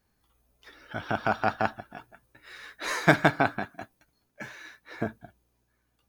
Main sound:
laughter